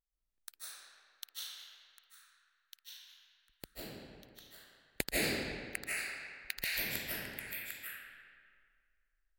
Automat:Pres24:DigitalFire
some playing in the freeware synth automat with preset 24 "Digital Fire"
processed, fire, glitch, synth, digital, automat, preset